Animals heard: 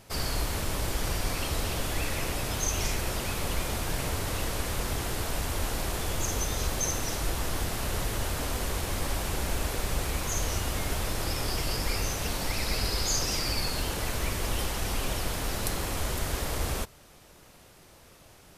Black-headed Grosbeak, Chestnut-backed Chickadee, Hermit Warbler, Orange-crowned Warbler